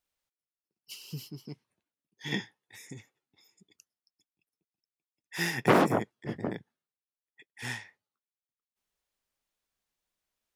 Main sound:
laughter